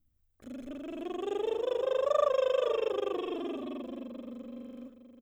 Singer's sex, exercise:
female, scales